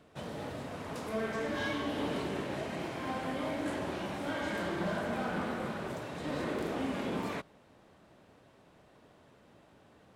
WALLA airport
airport, walla